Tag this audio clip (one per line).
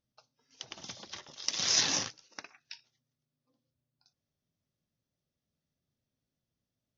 stationary
tear